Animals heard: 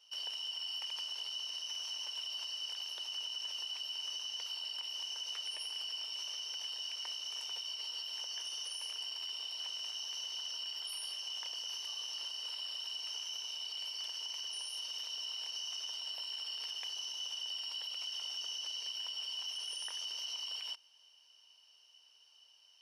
White-eared Ground-Sparrow